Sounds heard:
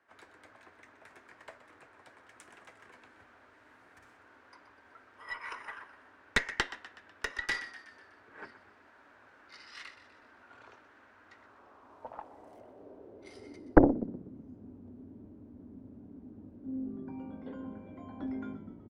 cutlery dishes, keyboard typing, phone ringing